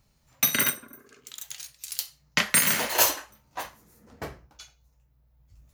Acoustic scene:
kitchen